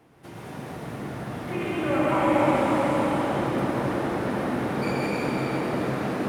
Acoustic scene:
subway station